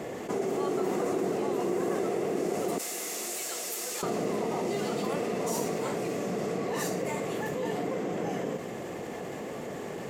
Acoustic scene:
subway